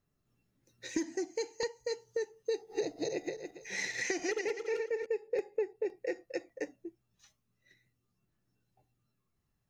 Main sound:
laughter